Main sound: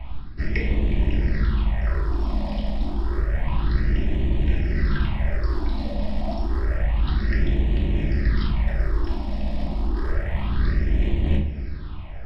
pump